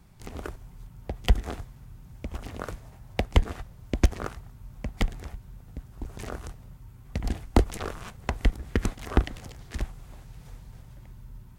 walking footsteps loafer shoes tile floor 3
A man walking on tile floor in shoes called loafers (work shoes). Made with my hands inside shoes in my basement.
loafers, shoes